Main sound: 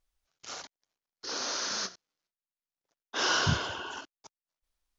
sigh